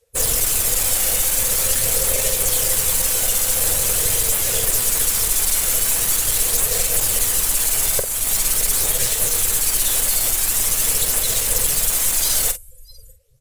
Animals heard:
Eurasian Skylark, Hawaii Amakihi